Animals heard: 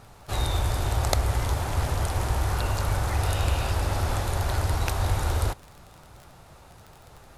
Red-winged Blackbird